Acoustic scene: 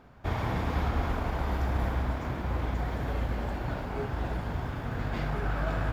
residential area